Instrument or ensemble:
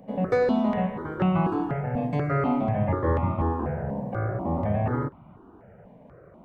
solo piano